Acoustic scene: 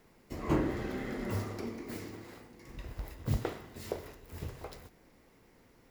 elevator